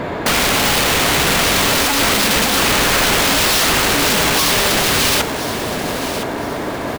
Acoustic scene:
bus